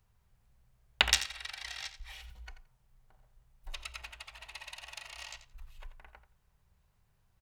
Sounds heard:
coin (dropping), domestic sounds and home sounds